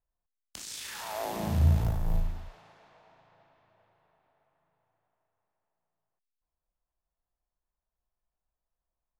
We create effects and synth noise FX for radio station imaging.
alien, drone, effect, effects, experimental, fx, noise, sound